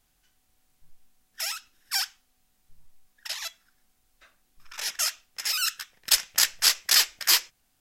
Uncut takes of multiple squeaks from my microphone protective tube. There's some different sounding squeaks in this lot which I didn't edit down into shorter files; not quite what I needed at the time.
Recorded with NTG-3, SQN 4s, Zoom H4.